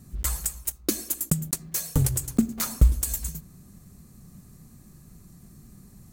70 bpm drum loop made with Hydrogen